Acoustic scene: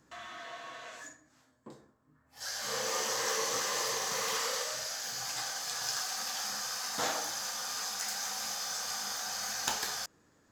restroom